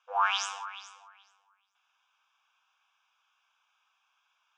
wah synth sound mad with Alsa Modular Synth
synth, wah